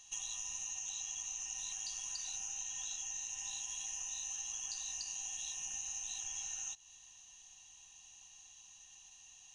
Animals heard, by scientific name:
Dendropsophus nanus